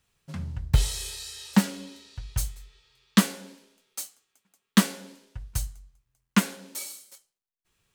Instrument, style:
drum kit, rock